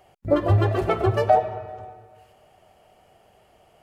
true question answer audio for apps